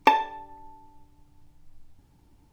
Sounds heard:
bowed string instrument, musical instrument, music